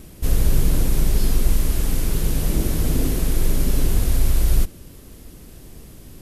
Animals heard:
Hawaii Amakihi